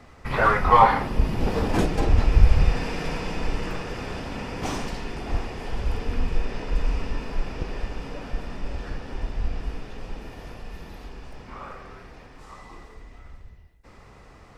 London Underground Arriving at Charing Cross Station
A train arriving at Charing Cross Station
announcement, field-recording, london, london-underground, metro, subway, train, tube, underground